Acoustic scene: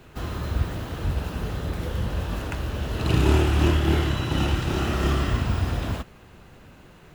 residential area